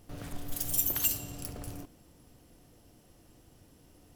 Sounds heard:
keys jangling, domestic sounds and home sounds